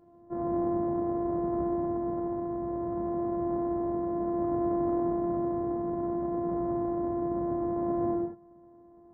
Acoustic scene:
street